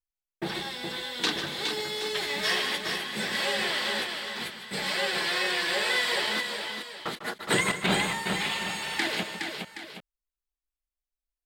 My forklift recorded using my phone at work. If you cut out sections, scramble them and fool around with the speed in the sound, I think you can get a great variety of pneumatic and robot-sounding sounds out of it.